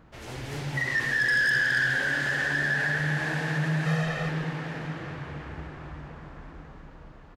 Car - Start fast in underground parking
A car starts fast in an underground parking - tires screeching - interior recording - Mono.
interior, start, tire, car